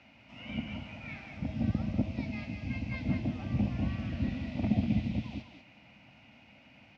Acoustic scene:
park